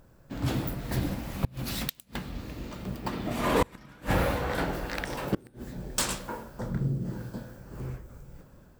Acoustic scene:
elevator